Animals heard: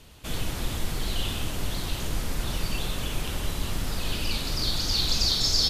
Black-throated Green Warbler, Ovenbird, Red-eyed Vireo